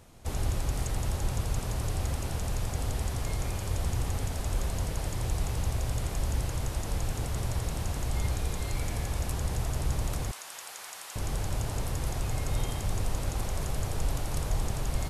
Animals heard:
Blue Jay